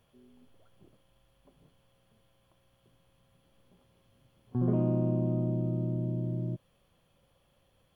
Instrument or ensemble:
electric guitar